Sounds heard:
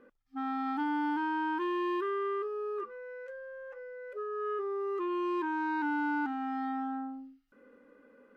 wind instrument and woodwind instrument, musical instrument, music